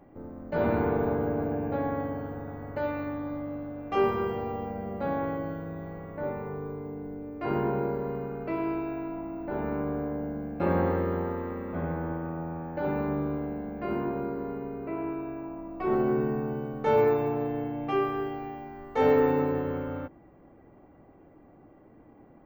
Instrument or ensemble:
solo piano